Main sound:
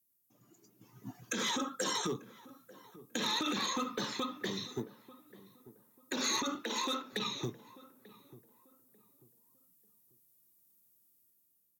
cough